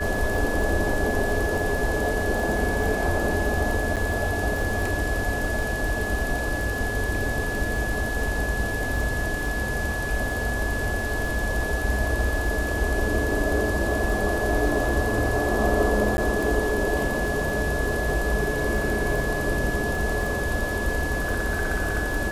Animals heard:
Downy Woodpecker